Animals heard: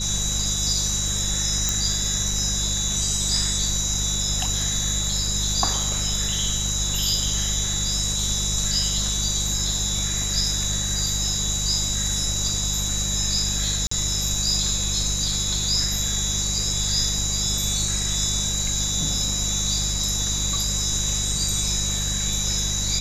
Solitary Black Cacique